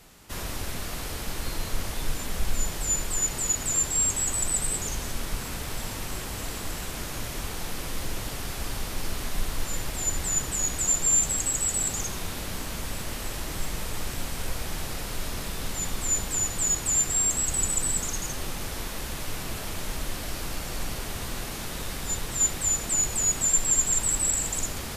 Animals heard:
Golden-crowned Kinglet, Mountain Chickadee